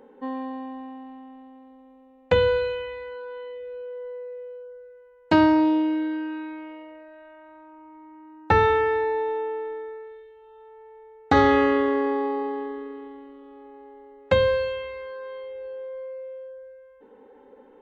Ninth Pentacle of Aural Symmetry